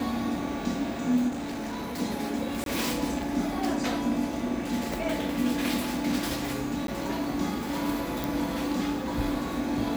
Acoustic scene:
cafe